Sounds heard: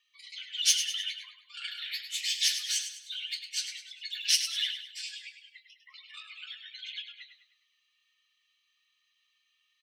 chirp and tweet, bird, wild animals, animal, bird vocalization and bird call and bird song